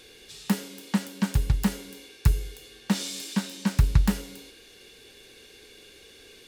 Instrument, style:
drum kit, rock